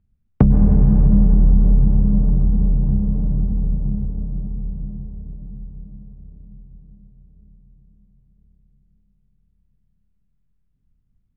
A reverb for background effects in videos and music.
creepy, dong, haunted, spooky